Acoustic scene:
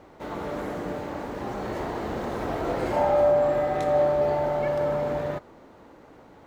crowded indoor